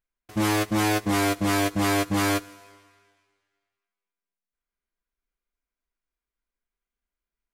DnB&Dubstep 011
DnB & Dubstep Samples